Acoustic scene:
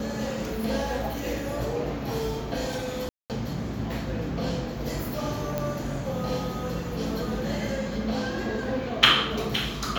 cafe